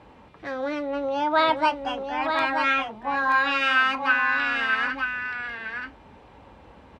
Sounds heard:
speech, human voice